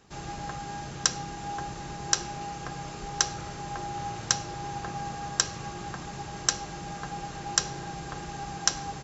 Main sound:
valve